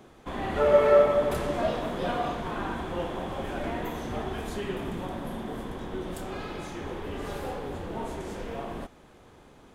Tram stop - piccadilly
A tram approaches and leaves piccadilly tram stop in Manchester
metro, Tram